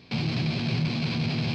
dis muted D# guitar
Recording of muted strumming on power chord D#. On a les paul set to bridge pickup in drop D tuneing. With intended distortion. Recorded with Edirol DA2496 with Hi-z input.
les-paul, strumming, d